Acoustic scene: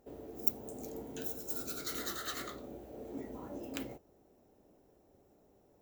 restroom